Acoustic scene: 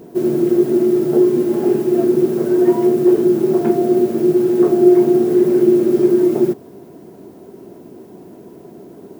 subway